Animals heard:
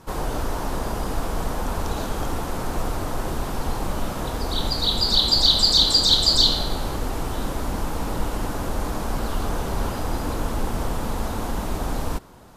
Black-throated Green Warbler, Ovenbird, Red-eyed Vireo